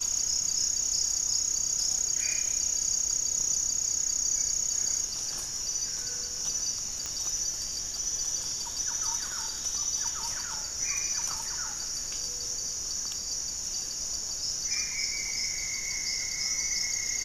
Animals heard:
Black-faced Antthrush, Gray-fronted Dove, Striped Woodcreeper, Thrush-like Wren, unidentified bird